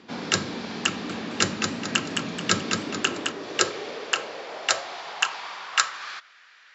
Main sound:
valve